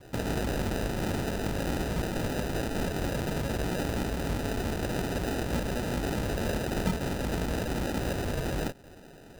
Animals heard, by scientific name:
Poecilimon lodosi